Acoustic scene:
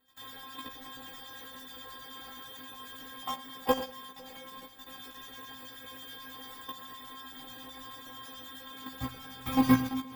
kitchen